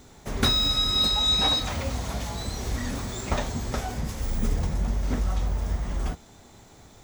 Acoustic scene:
bus